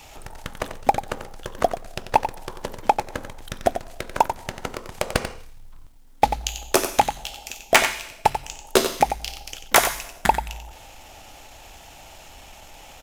Body percussion rhythm made by lips, torax, snap fingers, thighs, mute and bright palms, palm on the cheek and click tongue. Recorded with RODE NT1-A condenser microphone.